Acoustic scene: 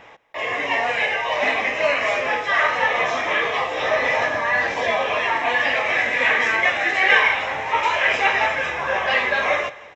crowded indoor